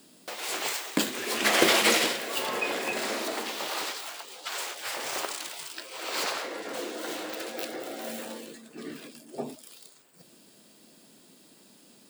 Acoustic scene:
elevator